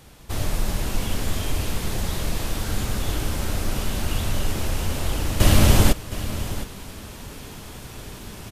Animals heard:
Red-eyed Vireo